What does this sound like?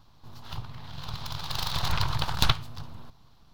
Turning many pages
Turning all the pages of a book in a few seconds.
all, book, every, page, pages, turn